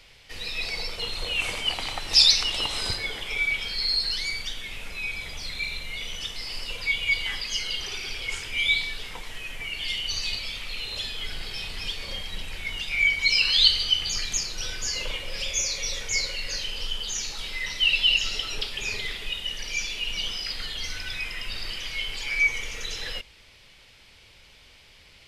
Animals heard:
Apapane, Hawaii Akepa, Iiwi, Warbling White-eye